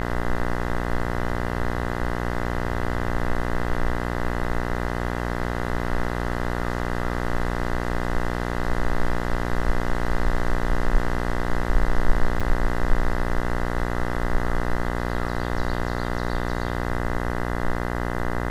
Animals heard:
American Crow, Ovenbird